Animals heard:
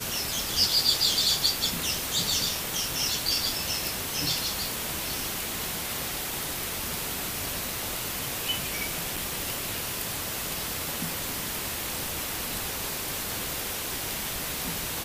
Speckled Mousebird